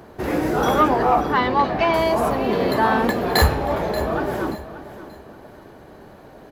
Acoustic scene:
crowded indoor